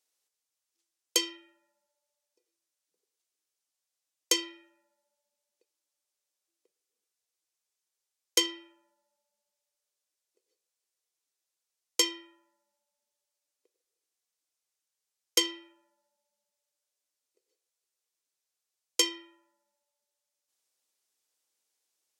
Rubberband hitting can
Rubber band hitting a can to recreate a pluck or instrument sound
pluck, rubberband, OWI